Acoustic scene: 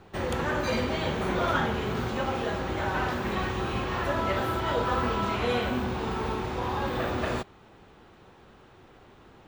restaurant